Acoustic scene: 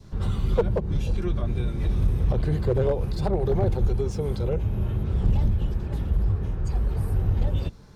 car